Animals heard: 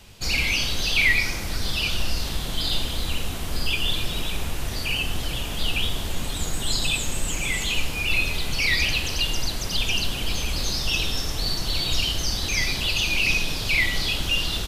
American Robin, Black-and-white Warbler, Indigo Bunting, Ovenbird, Red-eyed Vireo